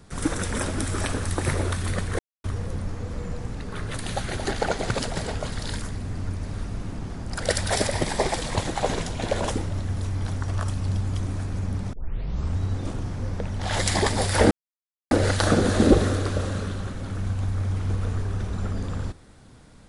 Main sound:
bird chirp